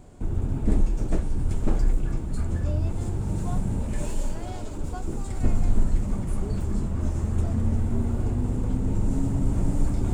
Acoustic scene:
bus